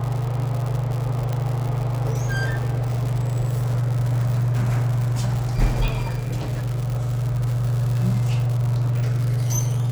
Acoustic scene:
elevator